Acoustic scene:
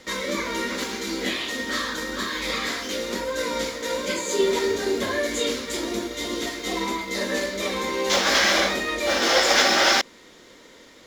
cafe